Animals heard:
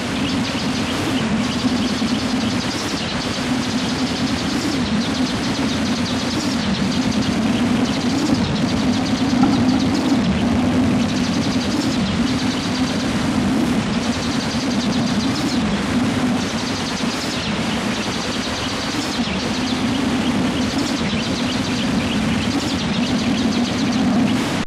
Beautiful Sunbird